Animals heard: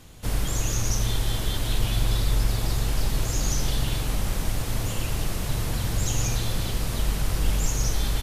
Black-capped Chickadee, Ovenbird, Red-eyed Vireo